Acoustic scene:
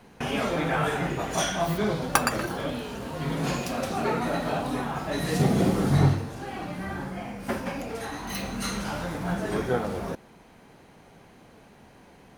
restaurant